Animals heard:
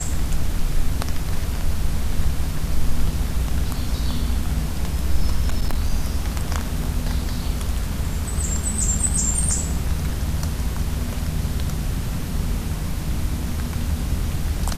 Black-throated Green Warbler, Blackburnian Warbler, Ovenbird